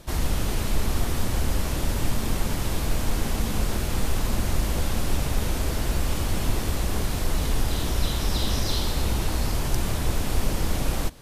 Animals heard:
Ovenbird